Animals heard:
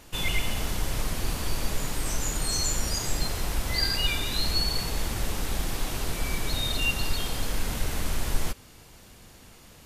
Blackburnian Warbler, Eastern Wood pewee, Hermit Thrush, Wood Thrush